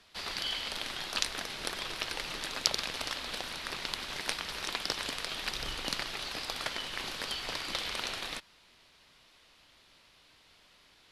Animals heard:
Iiwi